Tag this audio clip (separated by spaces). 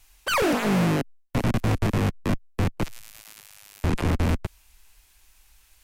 bass circuit-bending musique-incongrue